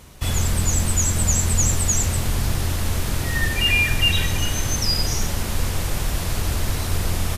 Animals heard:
Black-and-white Warbler, Black-throated Green Warbler, Hermit Thrush